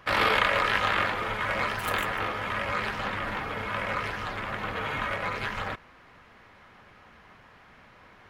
Evian casino croupier makes roulette roll "34 rouge, pair et passe". Recorded at Evian Casino at morning when the roulette salon was closed to public . mono schoeps